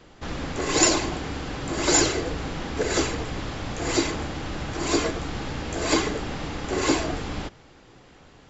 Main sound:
slide rail